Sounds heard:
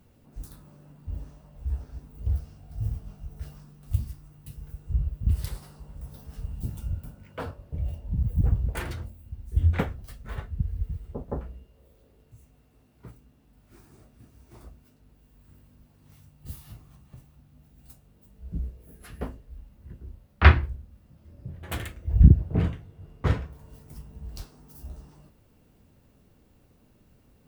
footsteps, wardrobe drawer open close